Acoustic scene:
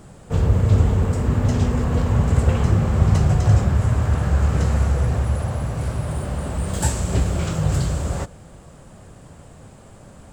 bus